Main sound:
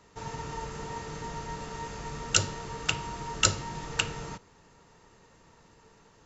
valve